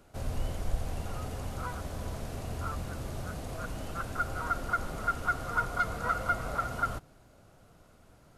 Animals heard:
Canada Goose